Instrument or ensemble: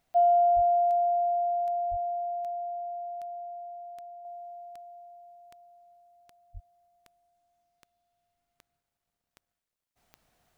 vibraphone